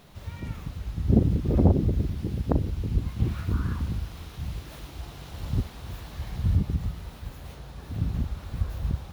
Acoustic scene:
residential area